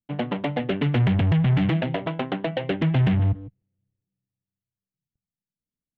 ARP D - var 4
ARPS D - I took a self created sound from the Virtual Korg MS20 VSTi within Cubase, played some chords on a track and used the build in arpeggiator of Cubase 5 to create a nice arpeggio. I used several distortion, delay, reverb and phaser effects to create 9 variations. 8 bar loop with an added 9th and 10th bar for the tail at 4/4 120 BPM. Enjoy!
120bpm, synth